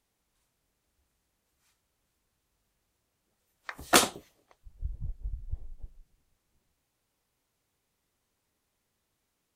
Just when I fall on the floor...
fall, falling, floor